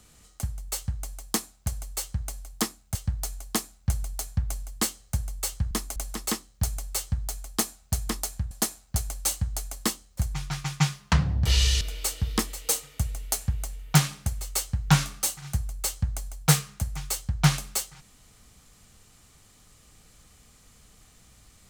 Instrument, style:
drum kit, latin